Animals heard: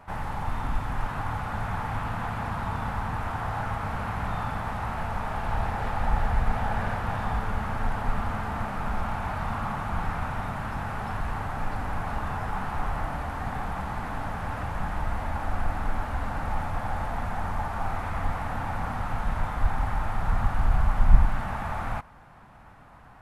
Blue Jay